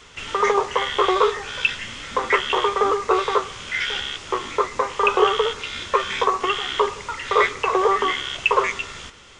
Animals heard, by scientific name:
Boana bischoffi, Boana faber, Leptodactylus latrans, Scinax perereca